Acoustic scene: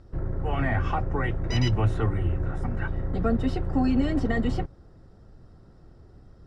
car